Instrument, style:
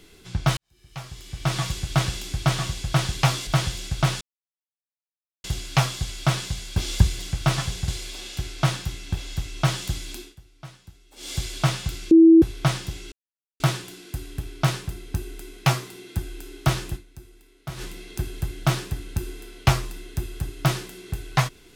drum kit, rock